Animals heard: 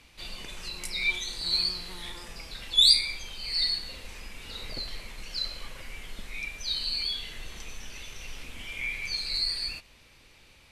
Apapane, Iiwi